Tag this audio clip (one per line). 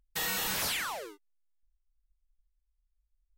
fi
laser
ray
sci
zap